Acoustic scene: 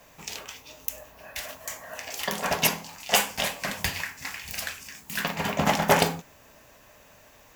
restroom